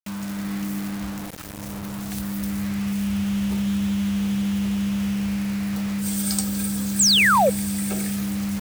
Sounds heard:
running water